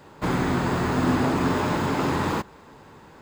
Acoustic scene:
street